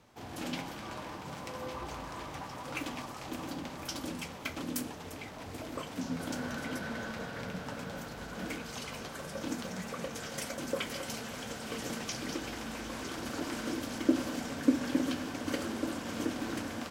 Raining, Urban Back Alley
Outside my old house on a rainy day.- Recorded with my Zoom H2 -
alley, backdoor, urban, rain, street